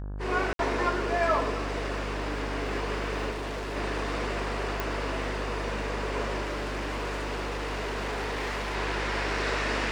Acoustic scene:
street